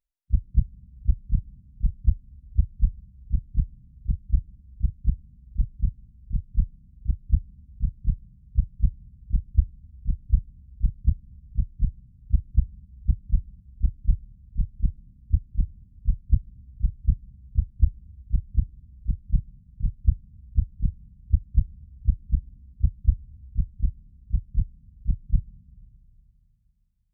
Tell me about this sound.
A synthesised heartbeat created using MATLAB.